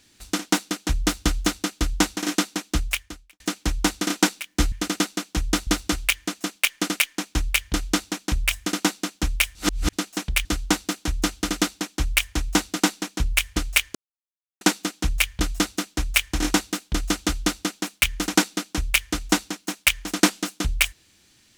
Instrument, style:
drum kit, latin